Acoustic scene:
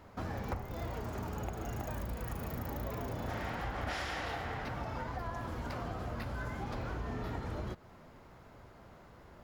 residential area